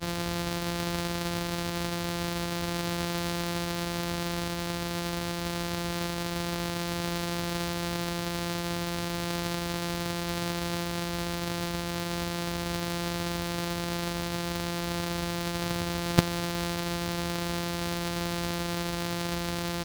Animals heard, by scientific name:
Magicicada tredecassini